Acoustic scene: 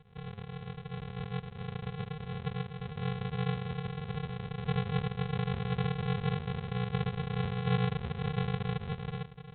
car